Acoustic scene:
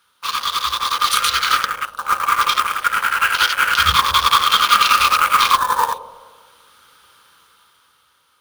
restroom